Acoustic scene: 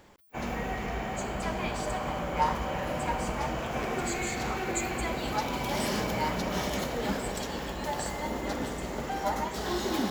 subway station